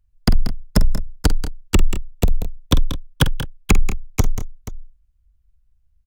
A synthesized indicator light. apply IR to suit interior of choice. Handy for post production where the indicator light is missing.